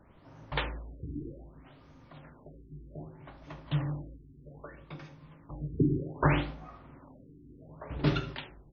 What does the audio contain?
window-close01
Sound of my bathroom's window being closed and locked. Recorded with a Zoom H4n portable recorder.